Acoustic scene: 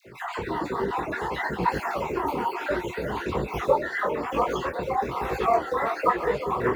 subway